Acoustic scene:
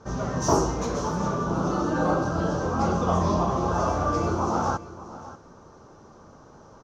crowded indoor